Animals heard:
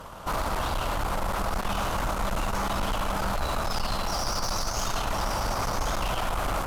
Black-throated Blue Warbler, Northern Parula, Red-eyed Vireo